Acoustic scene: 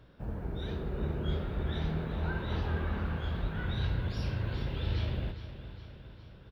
residential area